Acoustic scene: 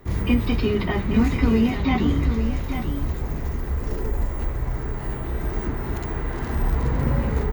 bus